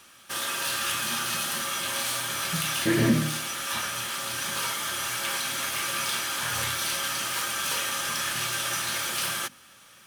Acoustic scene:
restroom